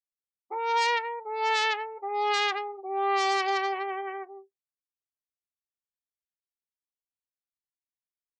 Wah Wah Wah Wah on Trumpet